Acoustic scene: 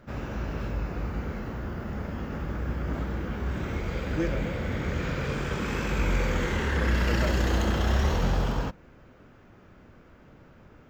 residential area